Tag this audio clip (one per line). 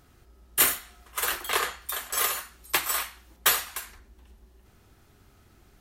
cafe
clank
clinking
dining
dishes
restaurant
silverware